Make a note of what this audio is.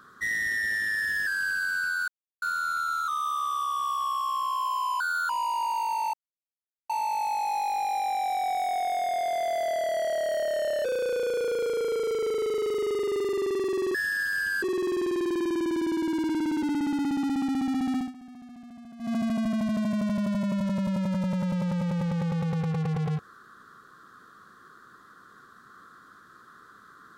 Firework/Bomb Dropping/Riser
Sounds like the uplift to the drop of an EDM track, but can also be used as a firework sound effect, or for a bomb dropping.
Created using a low-passed square wave, over-compressing it, distorting it, playing 2 notes a semitone apart and pitch shifting.
missle, uplift, drop, bomb, boom, FX, riser, whistle, fire-works, rockets, war, fire-crackers, bullet, explosion, rocket, battle, firecrackers, fourth-of-july, firework, gun, fireworks